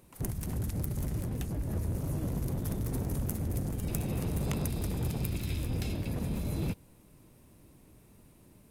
Soundtrack made by parents and children for the workshop “Caçadors de sons” at the Joan Miró Foundation in Barcelona.
Composició realitzada per pares, mares i fills, per el taller ‘Caçadors de sons’ a la Fundació Joan Miró de Barcelona.